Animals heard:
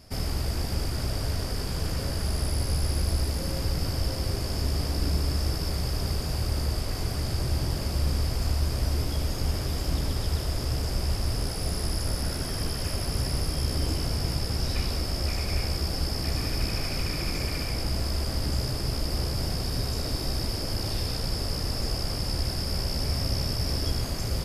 Red-bellied Woodpecker